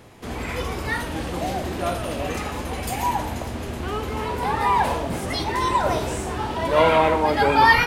Exterior ambience at Albuquerque BioPark Zoo. Childrens' voices. Footsteps. Recorded quad (L,R,LsRs) with a zoom H2n in surround mode.